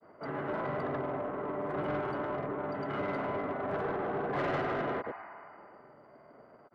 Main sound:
piano